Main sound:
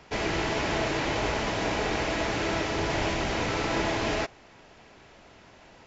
fan